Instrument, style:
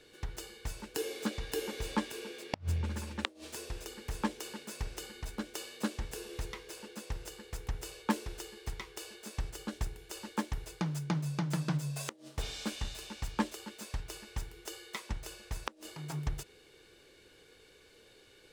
drum kit, afrocuban